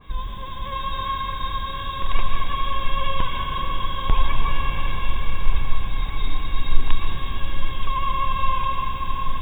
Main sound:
mosquito